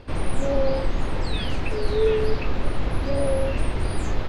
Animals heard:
Chestnut-capped Brushfinch, unidentified bird